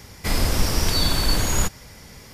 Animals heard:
Black-throated Green Warbler